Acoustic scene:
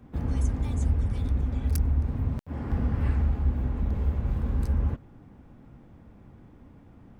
car